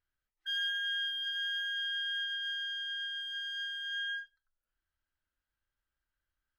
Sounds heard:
wind instrument and woodwind instrument, musical instrument, music